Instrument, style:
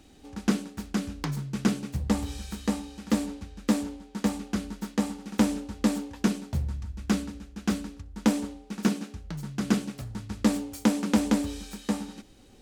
drum kit, neworleans